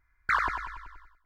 Retro, Underwater Shot
If you enjoyed the sound, please STAR, COMMENT, SPREAD THE WORD!🗣 It really helps!
attack, fire, firing, game, gun, retro, sea, shoot, shooting, shot, undersea, underwater, water, weapon